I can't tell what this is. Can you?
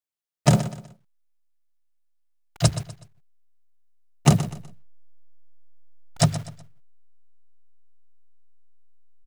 renault kangoo 1.6 16v foley turn signals lever mono NTG3
This sound effect was recorded with high quality sound equipment and comes from a sound library called Renault Kangoo 1.6 16V which is pack of 227 high quality audio files with a total length of 142 minutes. In this library you'll find various engine sounds recorded onboard and from exterior perspectives, along with foley and other sound effects.
16v, automobile, button, car, click, engine, foley, gas, gui, kangoo, lever, renault, signal, signals, turn, vehicle